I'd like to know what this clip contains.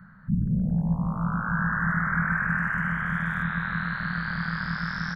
left: Sin[700*t + 20*t*Sin[350*t]] / right: Sin[700*t + 40*t*Sin[125*t]] for t=0 to 5
formula, mathematic